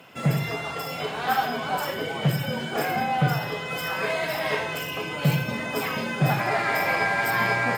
Muay Thai fighter's entrance
Muay Thai fighters entrance and dance with traditional thai music